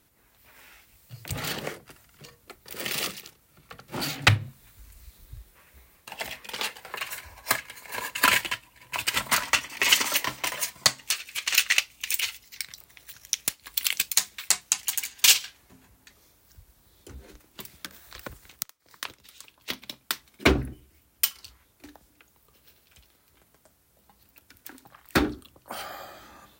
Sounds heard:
wardrobe drawer open close